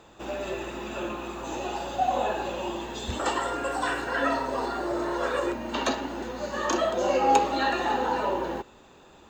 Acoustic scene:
cafe